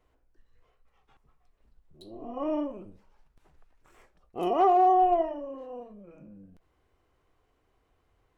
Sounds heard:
dog, domestic animals and pets, animal